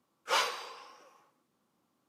Guy letting out a sharp, nervous breath of air
POOOOOOOOOH. Someone's psyching themselves up to do something they REALLY don't want to do.